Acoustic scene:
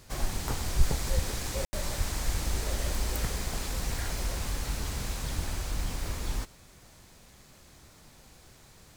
park